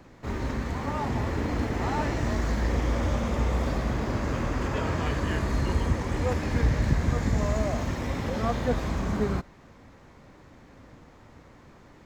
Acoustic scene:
street